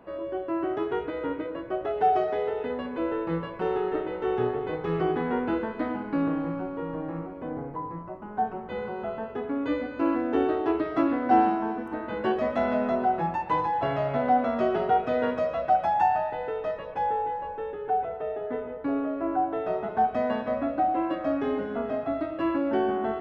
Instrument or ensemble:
solo piano